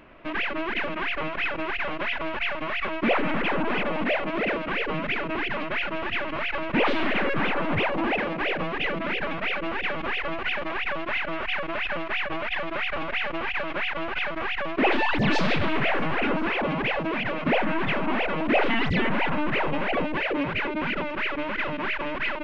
Bleeping 010 (97bpm) very unstable
Sounds created by audio-to-midi feedback loops in Ableton Live.
Quasi-musical sequence.
This sound was created at 97bpm (which affected the Arpegiator speed. Arpegiator step most likely set to 1/12). Please note the tempo of the sound itself may not be 97bpm.
This is an example of a very unstable feedback loop. The sound has a main creaking sequence which is sometimes experiences the addition of 'explosive' notes.
For a more detailed description refer to the sample pack description.
Software and plugins used:
Host: Ableton Live
audio-to-midi conversion: GuitarsynSE by Frettedsynth
main synth: Explor3r Extended by TheLowerRhythm (TLR)
Ableton Live built-in midi effects: Pitch, Scale and Arpegiator
If you want to know more why not send me a PM?
synthesis, feedback-system, The-Lower-Rhythm, GuitarsynSE, deterministic, automaton, TheLowerRhythm, chaotic, synth, audio-to-MIDI, quasi-music, Fretted-Synth, MIDI, MIDI-Effects, automated, VST, feedback, TLR